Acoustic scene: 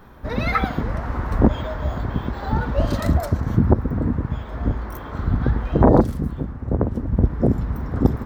residential area